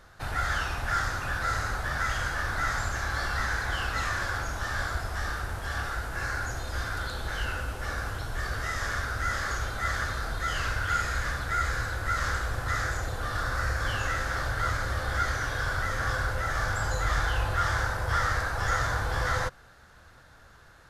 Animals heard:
American Crow, Black-capped Chickadee, Gray Catbird, Veery